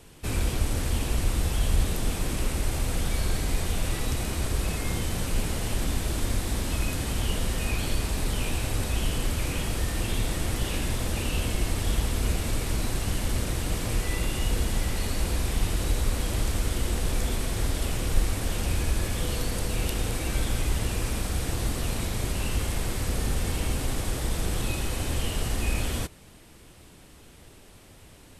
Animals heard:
unidentified bird